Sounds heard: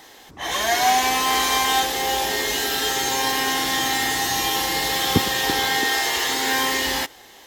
vacuum cleaner